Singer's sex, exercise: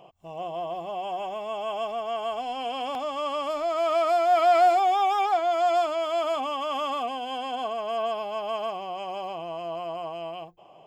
male, scales